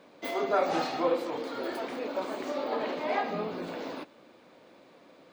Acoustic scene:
crowded indoor